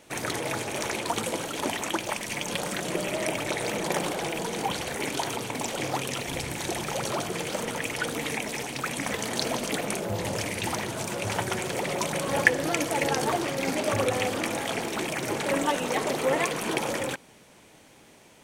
In the inner patio of the church we found a fountain and recorded it.
You can hear lots of tourists in the background. The three files have
been recorded from different angles.
ambience, barcelona, church, dripping, field-recording, fountain, humans, people, water